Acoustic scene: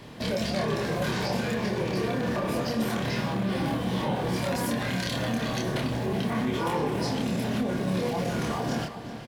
crowded indoor